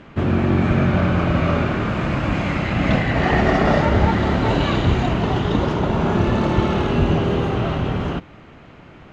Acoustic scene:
residential area